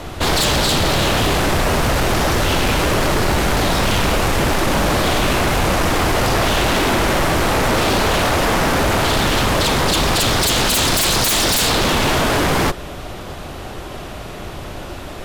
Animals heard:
Ovenbird, Red-eyed Vireo